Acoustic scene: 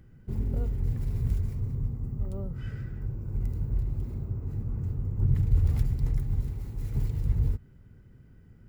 car